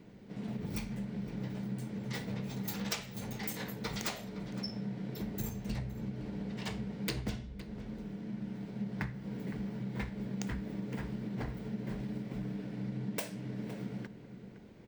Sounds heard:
door open close, footsteps, light switch